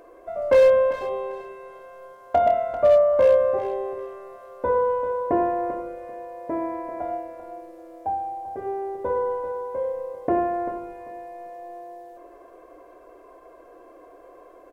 Melodic piano released as part of an EP.